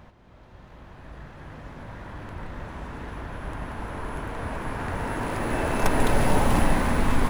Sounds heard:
car passing by, car, motor vehicle (road), vehicle